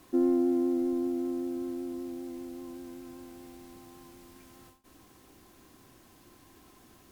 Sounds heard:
guitar, plucked string instrument, musical instrument, music